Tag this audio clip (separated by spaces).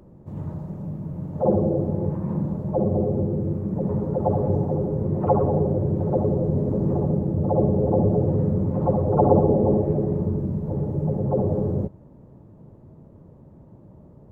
Golden-Gate-Bridge wikiGong contact-mic Schertler field-recording Marin-County DYN-E-SET San-Francisco steel